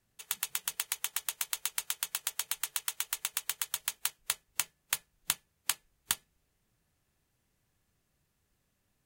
Strobe click
The noise of a strobe light.Recorded with a Zoom H2n.
Normalized and noise reduction with Audacity.
electricity, Sound-effect, machine, strobe